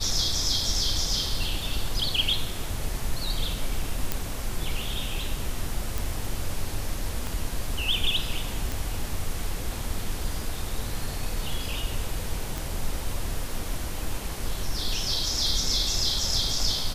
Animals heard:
Eastern Wood pewee, Ovenbird, Red-eyed Vireo